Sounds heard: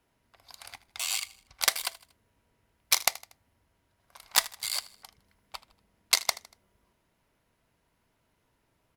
camera, mechanisms